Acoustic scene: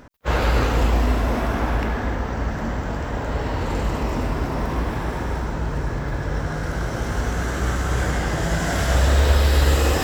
street